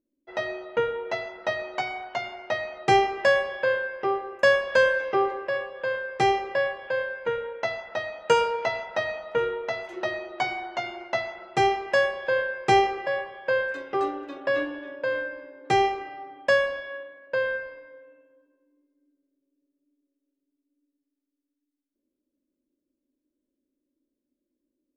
Haunting piano melody
Came up with this piano melody in GarageBand for something called Victors Crypt. It's a lot of effects on it and some strings in the background to make it scary. Might be suited for haunting, scary, evil, horror-stuff ;).
Eerie, Spooky, Creepy, Melody, Murder, processed, Wicked, Thriller, Haunting, Atmosphere, Haunted, Ghost, Ambient, Killer, Dark, Evil, Monster, Piano, Scary, Halloween, cinematic, Horror, sci-fi